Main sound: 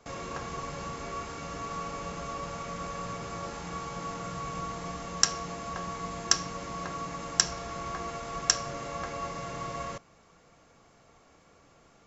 valve